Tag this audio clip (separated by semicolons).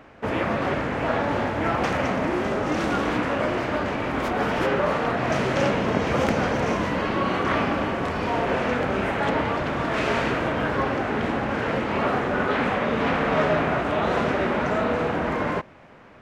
Airport; Ambience; Announcement; Field-Recording; crowd